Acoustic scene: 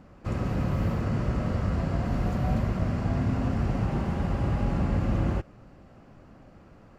subway